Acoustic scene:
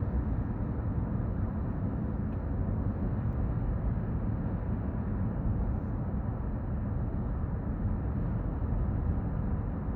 car